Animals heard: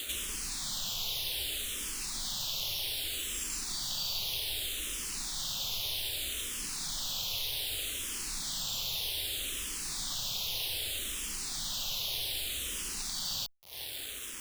Black-throated Green Warbler, Cedar Waxwing